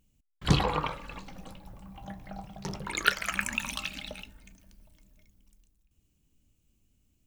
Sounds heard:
bathtub (filling or washing), water, domestic sounds and home sounds